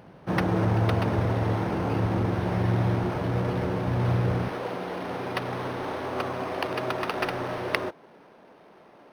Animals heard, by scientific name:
Atrapsalta corticina